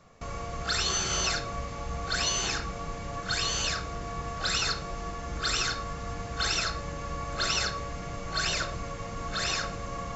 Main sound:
slide rail